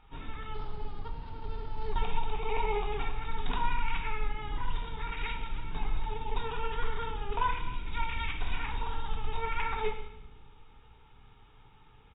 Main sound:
mosquito